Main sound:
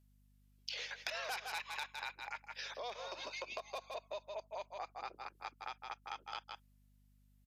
laughter